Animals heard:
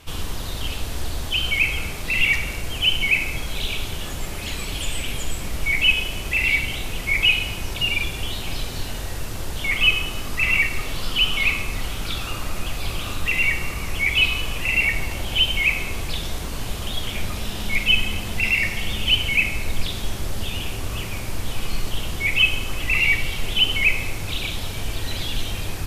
American Robin, Blackburnian Warbler, Common Raven, Red-eyed Vireo, Red-winged Blackbird, Wood Thrush